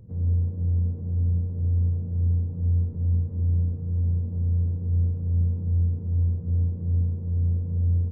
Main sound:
ship or boat